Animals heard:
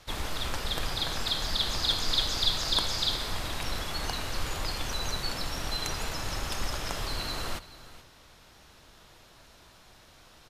Ovenbird, Winter Wren